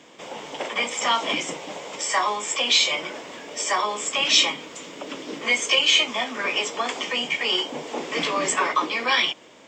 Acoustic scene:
subway